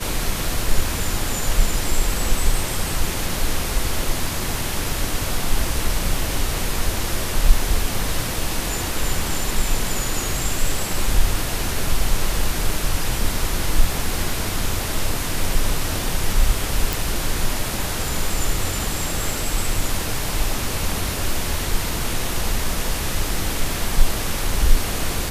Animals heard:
Golden-crowned Kinglet